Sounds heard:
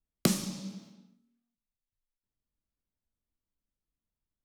snare drum, drum, percussion, musical instrument, music